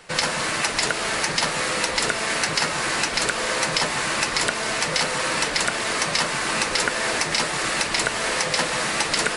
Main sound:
sewing machine